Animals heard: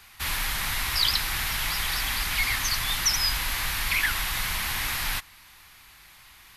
Eurasian Skylark, Hawaii Amakihi, House Finch, Yellow-fronted Canary